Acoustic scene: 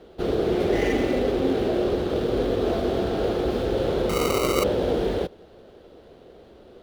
subway station